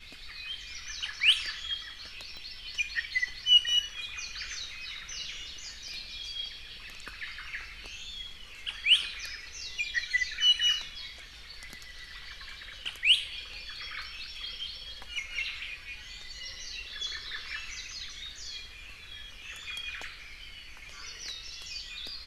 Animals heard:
Hawaii Amakihi, Iiwi, Omao, Warbling White-eye